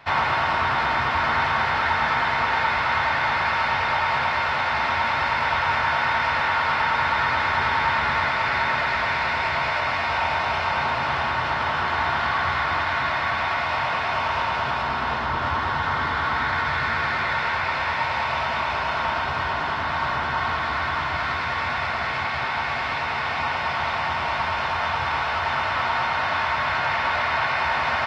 tube radio shortwave longwave noise interference hiss faint signal
A faint radio signal with a bit of hiss, captured on an old tube radio with a long antenna.
tube, radio, noise, interference, faint, signal, hiss, longwave, shortwave